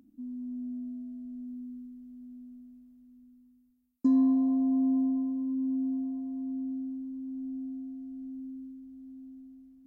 Zen Gong (Scale B)
This is a sample of a metal kitchen mixing bowl. The first note (B, not perfect B) is unpitched and recorded as is. The following notes are the original note pitched up 1 semitone each time to achieve a 13 note scale B to B.
ambient, B, bell, bong, bowl, chilled, ding, dong, gong, metal, Natural, notes, peace, peaceful, percussion, scale, zen